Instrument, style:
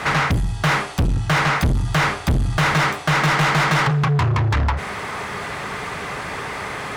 drum kit, rock